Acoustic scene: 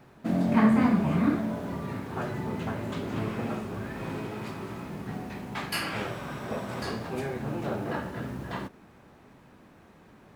cafe